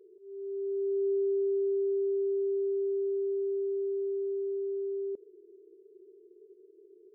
marion herrbach01
description de base: son généré sur Audacity. Onde sinusoide. 350Hz. fondu en ouverture.
Typologie: continu tonique
morphologie:
- masse: son seul tonique
- timbre harmonique: son terne, mou, sonorité basse
- grain: son lisse
- allure: son continu
- dynamique: attaque douce (fondu en ouverture) puis régulier.
-profil mélodique: son glissant, continu comme un sifflement.